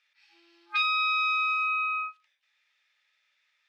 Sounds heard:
wind instrument and woodwind instrument, musical instrument, music